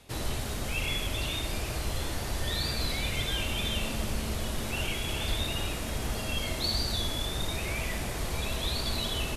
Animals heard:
Eastern Wood-Pewee, Great Crested Flycatcher, Veery